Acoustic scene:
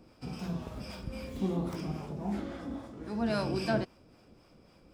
restaurant